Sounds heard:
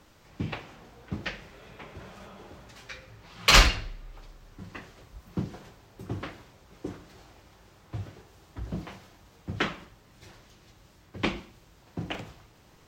door open close, footsteps